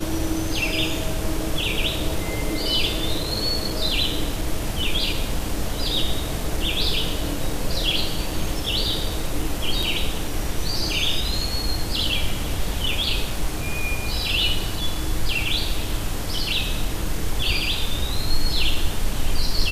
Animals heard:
Black-throated Green Warbler, Eastern Wood pewee, Hermit Thrush, Red-eyed Vireo